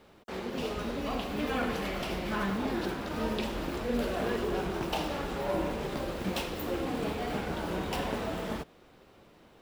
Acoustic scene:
subway station